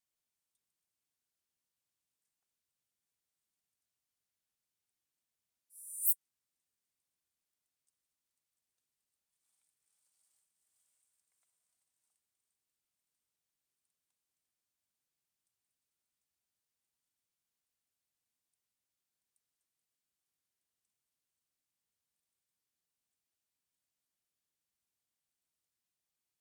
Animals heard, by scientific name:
Poecilimon hoelzeli